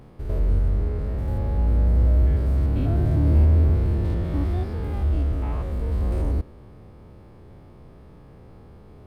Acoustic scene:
bus